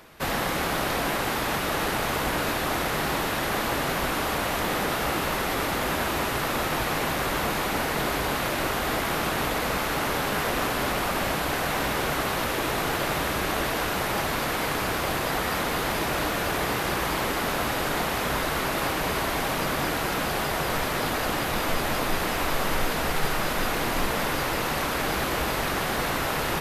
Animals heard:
American Pipit